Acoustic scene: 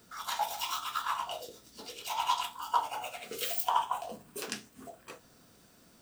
restroom